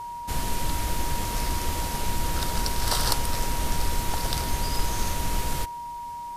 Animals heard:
Black-throated Green Warbler, Nashville Warbler